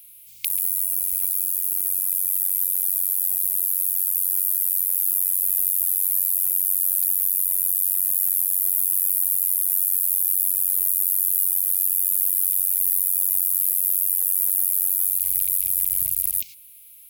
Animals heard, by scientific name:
Roeseliana ambitiosa